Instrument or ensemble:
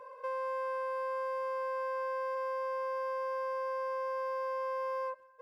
bassoon